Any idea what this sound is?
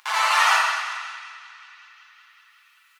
Synth chiptune 8 bit ui interface 2
8, interface, ui, bit, chiptune